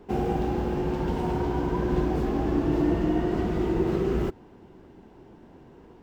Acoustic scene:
subway